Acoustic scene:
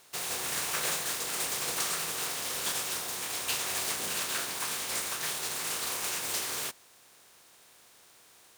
restroom